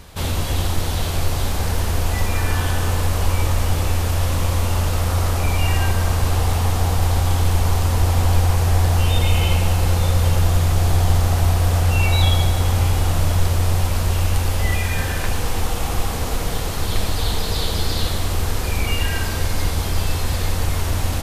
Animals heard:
Ovenbird, Wood Thrush